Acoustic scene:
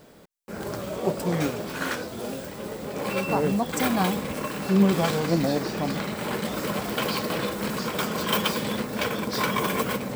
crowded indoor